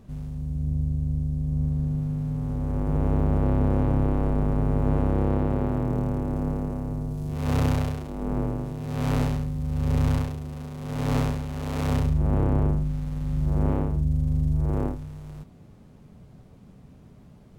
SpaceEngine Running Loop 00
An electric space engine looping sound to be used in sci-fi games, or similar futuristic sounding games. Useful as background noise to emphasize that a large engine, or some other complex device, is currently active.